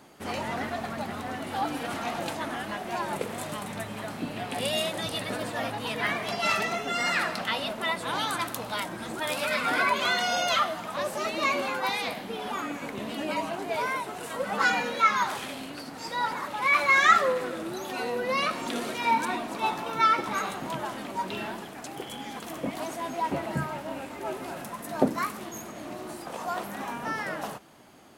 PLAYGROUND GANDIA SPAIN BEHIND GAMES
Recording a small playground with children and their parents in an autumn afternoon in Gandia Spain
Play, Children, Park, Parents, Playing, Spain, Playground, Gandia